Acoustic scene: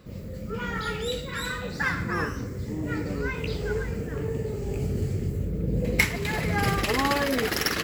park